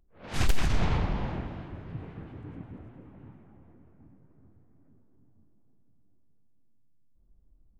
Slow motion gun shot, but without loosing the attack of the sound.
firing, gun, gun-shot, gunshot, pistol, rifle, shooting, shot, slo-mo, slow, slow-mo, slowmo, slow-motion, slowmotion, weapon